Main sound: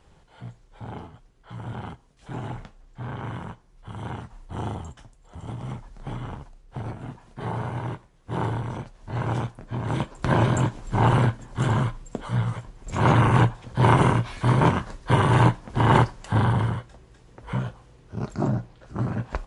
dog bark